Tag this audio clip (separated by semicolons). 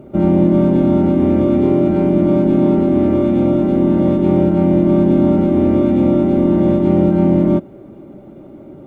ambient; drone